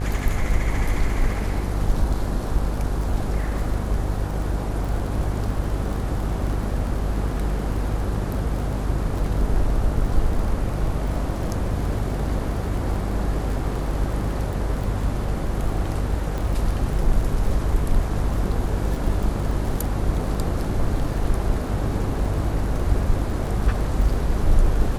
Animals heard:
Red-bellied Woodpecker